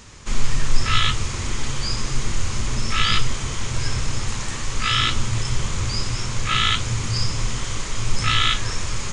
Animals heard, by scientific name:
Scinax perereca